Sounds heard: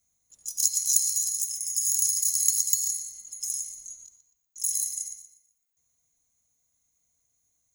rattle